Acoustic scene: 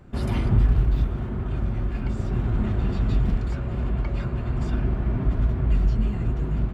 car